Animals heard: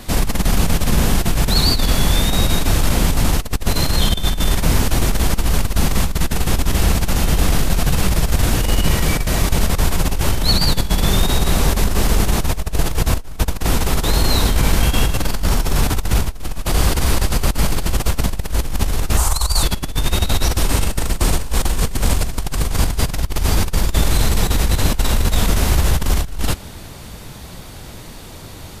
Eastern Wood pewee, Ovenbird, Red Squirrel, Wood Thrush